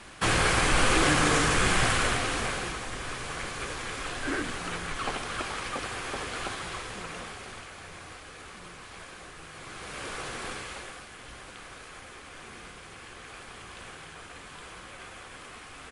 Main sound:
speech